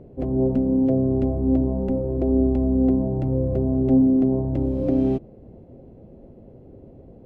Evolving legato synthesizers accompanied by a warm flowing pad
and a subtle non-intrusive melody